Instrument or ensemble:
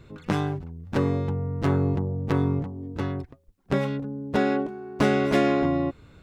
acoustic guitar